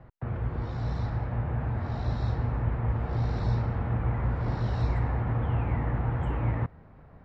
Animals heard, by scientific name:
Neotibicen robinsonianus